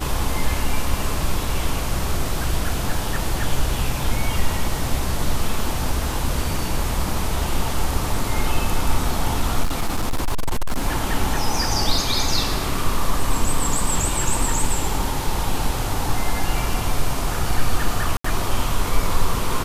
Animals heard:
American Robin, Black-and-white Warbler, Chestnut-sided Warbler, Red-eyed Vireo, Wood Thrush